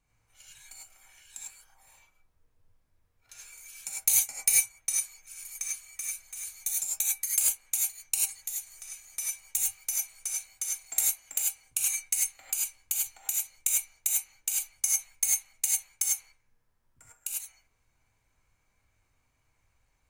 MOVEMisc stirring dry cup. TAS H6
Recorded with a Zoom H6 and Stereo Capsule. stirring a cup with no water in it and using a metal teaspoon.
cup, spoon